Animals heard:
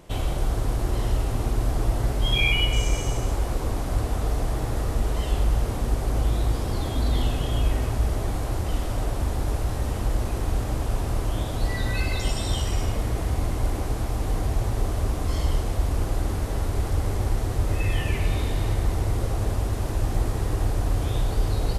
Veery, Wood Thrush